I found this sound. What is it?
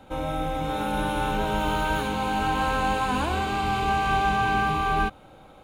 Green Field - Myst Dreamlike Dream Fantasy Female Men Choir Drone Synth Cinematic Atmo
Film, Ambient, Myst, Cinematic, Field, Female, Fantasy, Choir, Synth, Atmosphere, Dream, Movie, Green, Atmo, Drone, Dreamlike, Men